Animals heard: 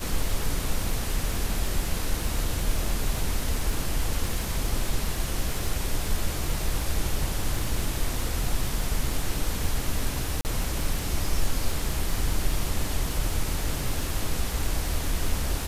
Magnolia Warbler